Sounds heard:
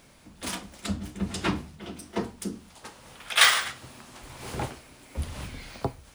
window open close